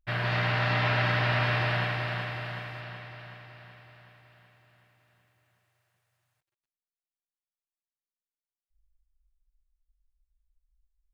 Suspense metallic sound
creepy, Suspense-metalic-sound, suspense, haunted, thrill, terror